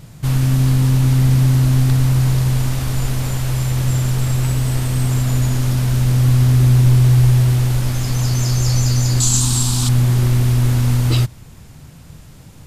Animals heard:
Blackburnian Warbler, Golden-crowned Kinglet